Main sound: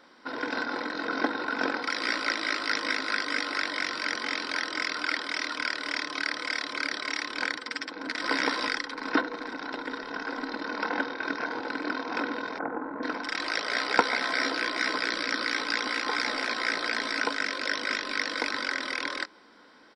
bicycle